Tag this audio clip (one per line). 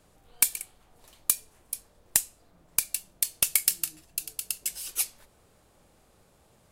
beating
cinema
ufpel
floor
metal
pelotas
bar